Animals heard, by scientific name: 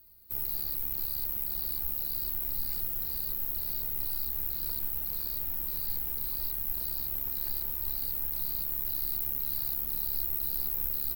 Eumodicogryllus bordigalensis